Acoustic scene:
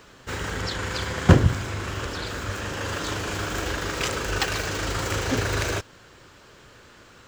residential area